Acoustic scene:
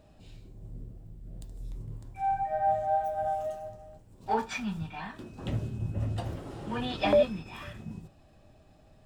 elevator